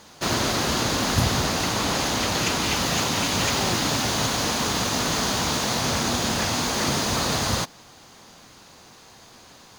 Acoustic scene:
park